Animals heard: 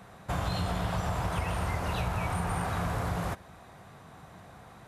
Gray Catbird